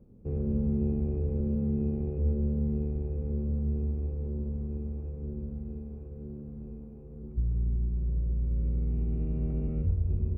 a space ambient sound forwards
Effect, Fi, Game, Sci, Sound